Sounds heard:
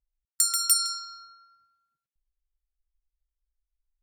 bell